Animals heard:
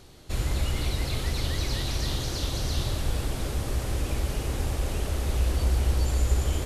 Ovenbird